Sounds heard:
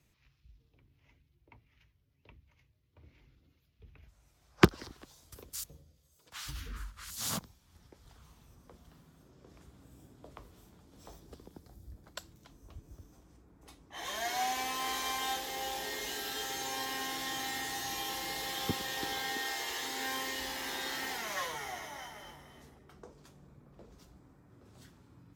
footsteps, vacuum cleaner